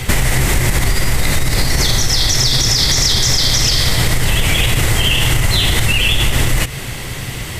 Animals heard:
Eastern Wood pewee, Ovenbird, Red-eyed Vireo, Scarlet Tanager